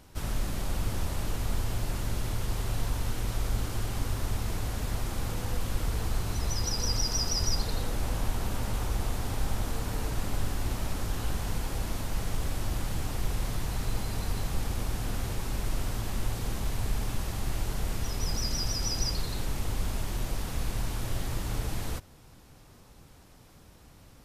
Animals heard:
Mourning Dove, Yellow-rumped Warbler